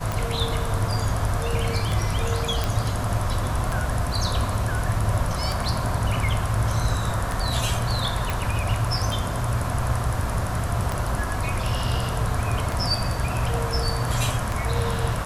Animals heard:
American Goldfinch, Common Grackle, Gray Catbird, Red-winged Blackbird